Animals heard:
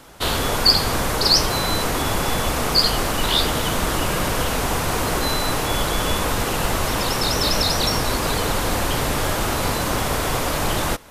Dusky Flycatcher, Fox Sparrow, MacGillivray's Warbler, Mountain Chickadee, Western Tanager